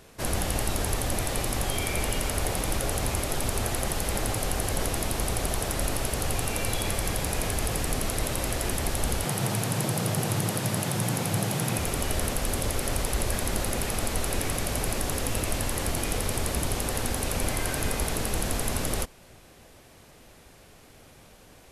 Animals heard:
Wood Thrush